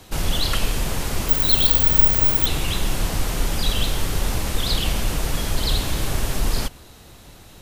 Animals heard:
Red-eyed Vireo